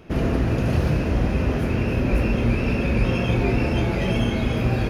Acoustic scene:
subway station